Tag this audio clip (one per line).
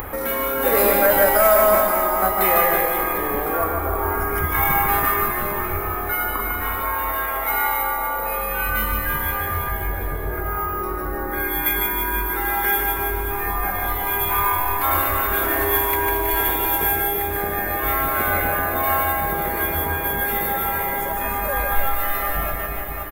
bells
church